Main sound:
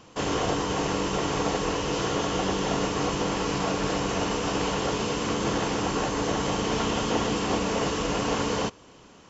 pump